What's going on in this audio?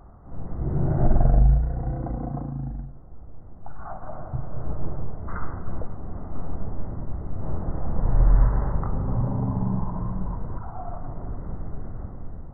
BEAULIEU Sarah 2015 2016 yhtem
What if we could hear sounds from another planet ?
In this imaginary place, people can visit zoos under water. Here is the sound of a Yhtem, recorded by a visitor from inside his personal submarine. The recording device was found by a member of the zoo staff, as it was floating over the water. It gave no more informations about what happened to the visitor, except that according to several monster's specialists, the Yhtem « sounded hungry ».
In the real world, this sound was created using the sound of a very brief scream. At the background was a noisy street, and some cars were passing by.
I used two different screams and mixed them, before decreasing speed and tempo in Audacity.
X
Son « cannelé ».
Le son « d'arrière plan » est étouffé, plutôt doux, mais il y a des « accents » rugueux, acides, lors du grognement.
L'attaque est graduelle. On distingue quelques notes, différentes hauteurs. Variation scalaire.
water, creepy, roar, planet, fantasy, horror